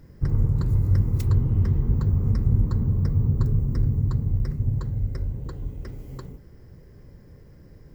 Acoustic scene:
car